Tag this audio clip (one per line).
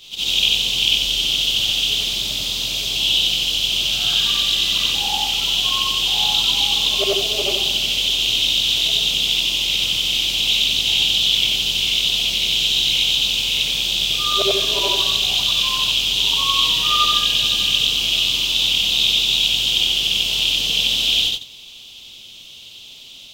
ambiance
forest
evening
nature
corella
frog
magpie
ambient
insects
birds
field-recording
Australian-bush